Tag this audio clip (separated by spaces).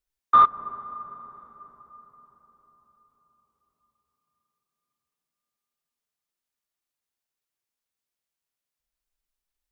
aquatic fx high processed sonar submarine under-water water